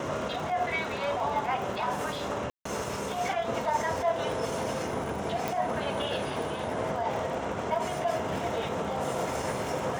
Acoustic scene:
subway